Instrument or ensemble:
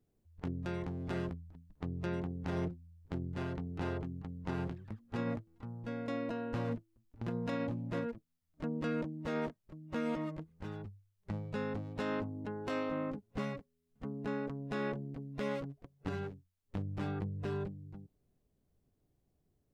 acoustic guitar